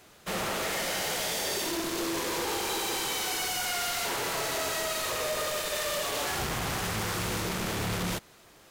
very intense hell
Warning, headphone users, heheh.. I tried making a sound relating to what hell would sound like. It's probably nothing like hell but I just mushed in some annoyingly loud sounds. Also, originally, they weren't extremely loud but I used:
If it's not accurate, at all, remember that I'm a terrible fl studio user and I know very little features of it and I'm too lazy to learn all of them haha.
Sounds like this probably need to be more longer.
evil, hell, torture, nightmare, scary, screams, devil, horror, fear, demon